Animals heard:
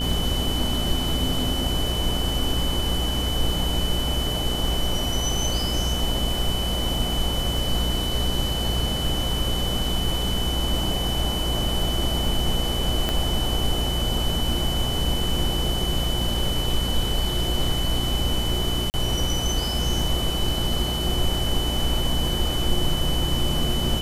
Black-throated Green Warbler, Ovenbird